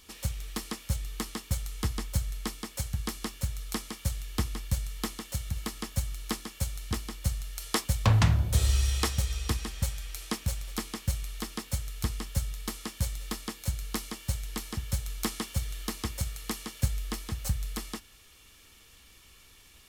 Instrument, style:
drum kit, afrobeat